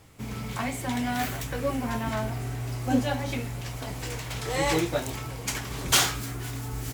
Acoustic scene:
cafe